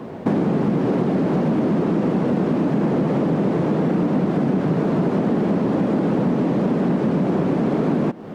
A flight noise generated from white noise.